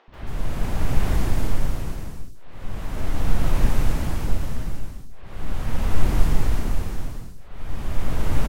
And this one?
Brown noise generated with Cool Edit 96. Envelope effect applied.